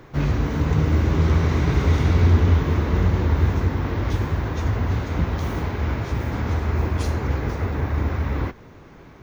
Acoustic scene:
residential area